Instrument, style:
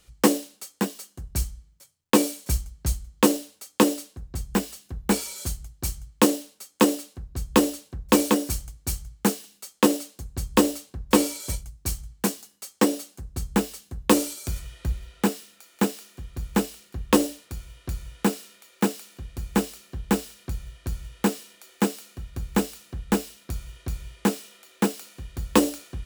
drum kit, funk